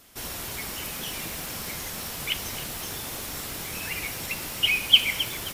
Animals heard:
Common Bulbul